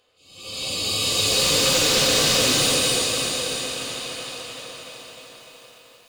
From my horror game "Black Rose". Ghost (Sullivan James) letting out a loud moan. This clip is heard during chases every time he's about to rush you.